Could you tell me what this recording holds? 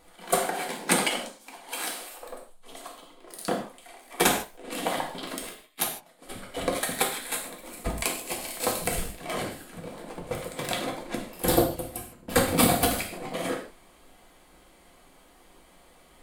cardboardbox tearing
Tearing, stretching, wrapping carboard boxes
box, foley, paper, rustle, scratch, sounddesign